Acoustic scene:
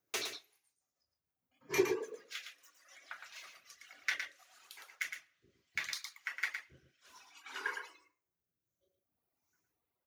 restroom